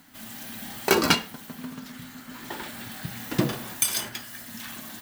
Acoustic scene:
kitchen